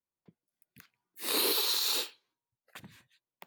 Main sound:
sniff